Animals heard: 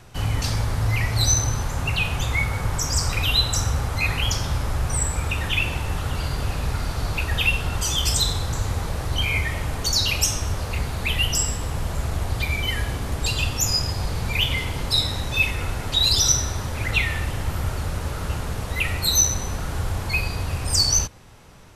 Gray Catbird